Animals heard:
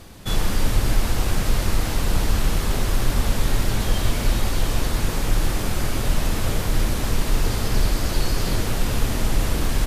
Hermit Thrush, Ovenbird